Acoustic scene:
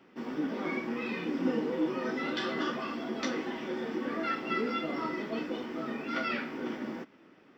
park